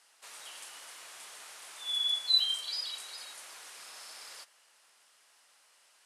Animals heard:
Black-headed Grosbeak, Hermit Thrush, Orange-crowned Warbler